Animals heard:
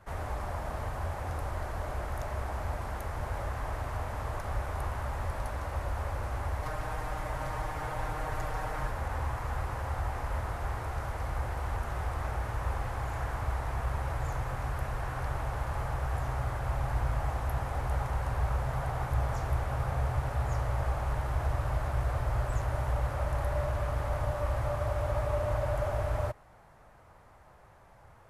unidentified bird